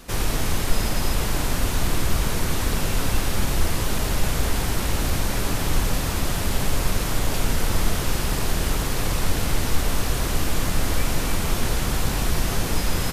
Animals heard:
Black-throated Green Warbler